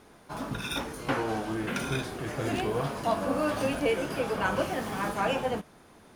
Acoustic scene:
restaurant